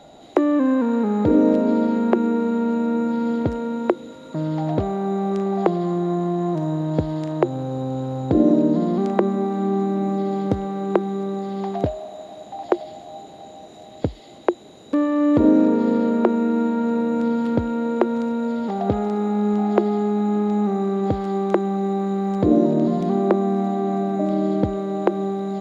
Lo-fi Music Guitar (loop version)
Genre: Lo-Fi
Track: 56/100
Super relaxing lo-fi music.
guitar, loop, bass, background-music, relaxing, lo-fi, beat